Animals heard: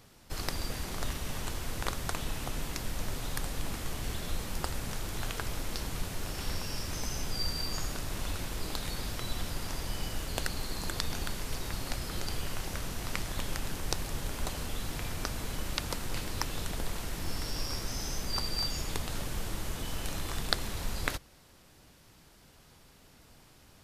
Black-throated Green Warbler, Hermit Thrush, Red-eyed Vireo, Winter Wren